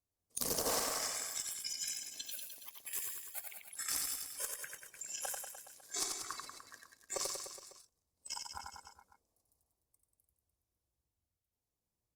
Not just a crush/crunch, but a lot of gritty movement afterward that might prove suitable for footwork in gritty conditions, as with wet, fine-gravel on hard pavement, or some such. It's actually egg-shells on tile. See the pack description for general background.
bug, crack, crackle, crunch, crush, eggshell, egg-shells, grind, grit, quash, smash, smush, squash, squish